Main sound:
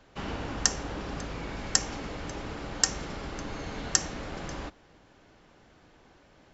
valve